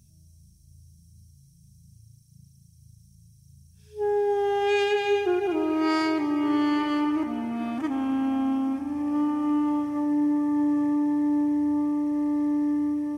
Duduk Armenian Sample Sound
woodwind, duduk, double-reed, aerophone